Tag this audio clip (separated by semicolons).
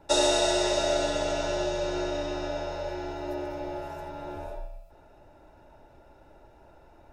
cymbal; perc; percussion; ride